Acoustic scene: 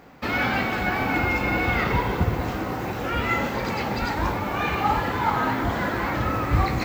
park